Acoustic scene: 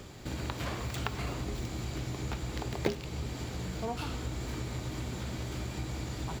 cafe